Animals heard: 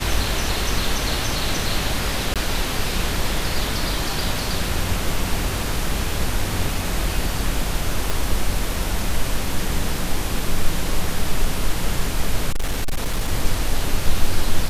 Ovenbird